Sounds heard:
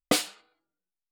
snare drum, drum, percussion, musical instrument, music